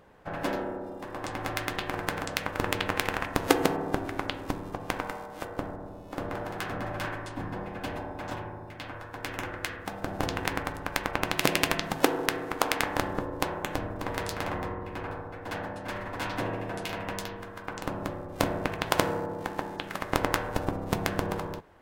Raining Drops in Sheet Metal
Synthesized sounds of rain drops in some kind of sheet metal. Created in Super Collider programming language.
Drops, Metal, Raining